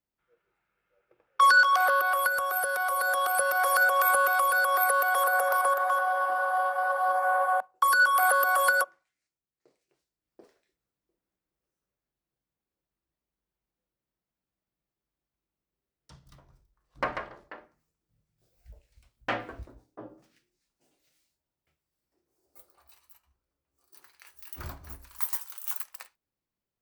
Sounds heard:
door open close, footsteps, keychain, phone ringing, wardrobe drawer open close